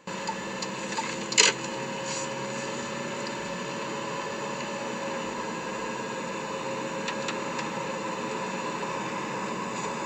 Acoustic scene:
car